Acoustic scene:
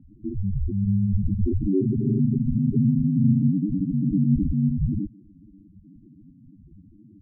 bus